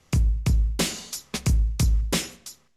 heavy downtempo Drum loop created by me, Number at end indicates tempo